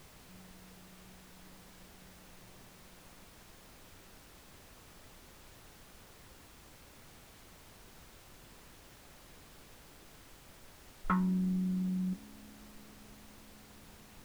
14-07-29 Steel Tongue Drum
A steel tongue drum recorded with a Samson C02
drum, hand, idiopan, pan, percussion, Steel, tongue